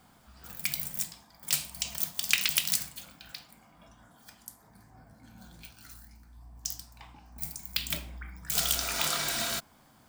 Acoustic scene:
restroom